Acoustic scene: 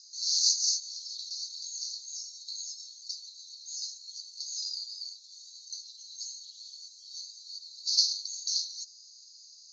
park